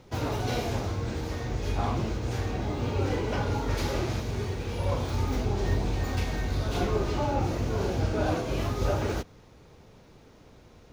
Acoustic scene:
crowded indoor